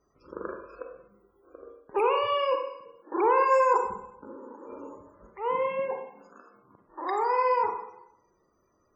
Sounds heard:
meow, purr, cat, domestic animals and pets, animal